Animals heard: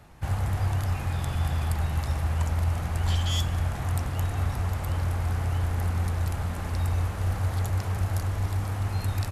Blue Jay, Common Grackle, Red-winged Blackbird